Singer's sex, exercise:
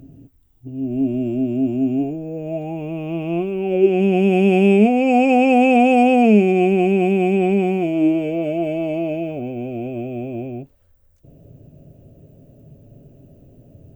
male, arpeggios